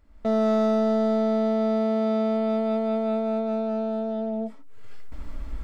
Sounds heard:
wind instrument and woodwind instrument, musical instrument, music